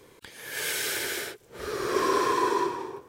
Deep Inhale & Exhale 1
Short Deep breath, Inhale and Exhale, recorded in a treated room with a Blue Yeti USB Mic.
Thank you for using my sound for your project.
inhale, deep-breath, focus, mouth, gasp, stress, exhale, relaxation, breath, breathe, stressed, anxiety, breathing, ambient, relaxed